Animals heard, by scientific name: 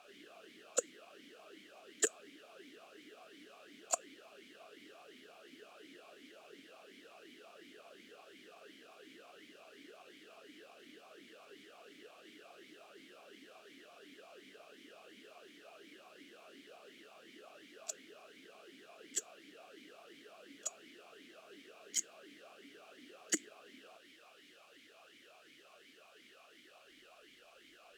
Eupholidoptera schmidti